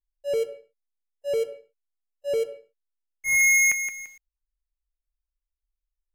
S001 Countdown Signal
Beeps that countdown from three to one at the beginning of a rally
beep, countdown, Rally, signal